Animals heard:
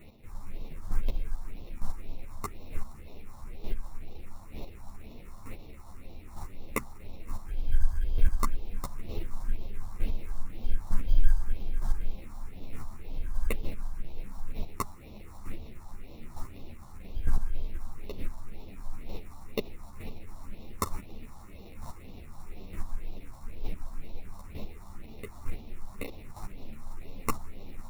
Hawaii Amakihi, House Finch